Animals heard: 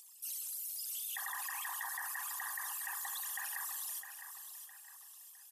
Red-eyed Vireo, Yellow-bellied Sapsucker